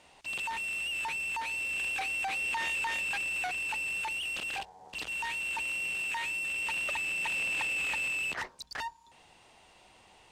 About 10 years ago my friend gave me a guitar he found in the garbage. This is one of the horrible and interesting sounds it would make. These sounds were recorded originally onto a cassette tape via my Tascam Porta07 4-track. This sound is similar to "brokenguitar5" but longer and more notes are played.